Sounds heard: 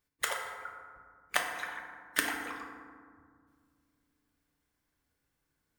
splash and splatter, liquid